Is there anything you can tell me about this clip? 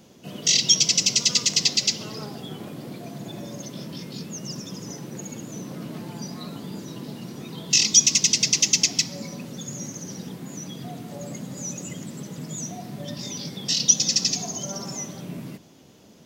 call of warbler, with cuckoo and other birds in BG. Sennheiser ME62 > iRiver H120 / una curruca y otros pajaros al fondo